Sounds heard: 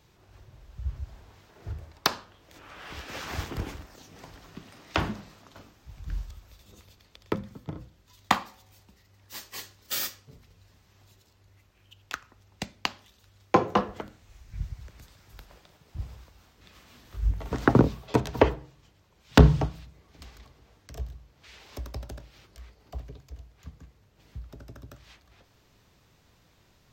footsteps, keyboard typing, light switch